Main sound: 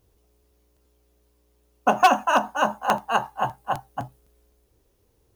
laughter